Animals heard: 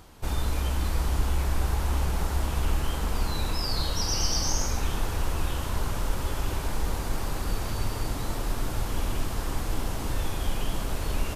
Black-throated Blue Warbler, Black-throated Green Warbler, Blue Jay, Hermit Thrush, Scarlet Tanager